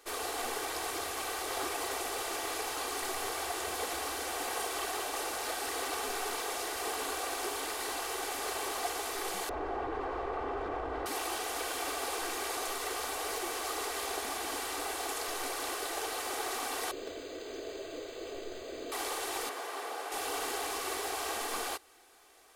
Field recording of the Ourthe (Belgian Ardennes) near Hamoir, clear summer day.